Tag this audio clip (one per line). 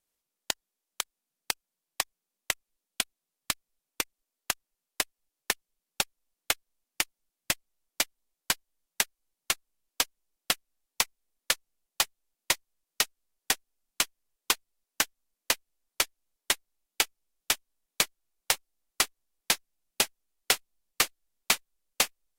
drums
Dub
electro
hihat
open
house
hi-hat
closed
drum
hihats
4x4-Records
Dubstep
minimal
hi
hats
hat
hi-hats